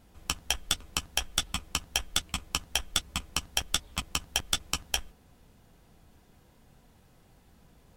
This sound is recorded by Philips GoGear Rage player.
There is not used real ratchet, but is replaced by something. I recorded the sound before year and don´t know, what i used. I maybe recall in time.